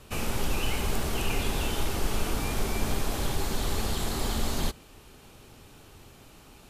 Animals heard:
American Robin, Ovenbird, Red-eyed Vireo, Tufted Titmouse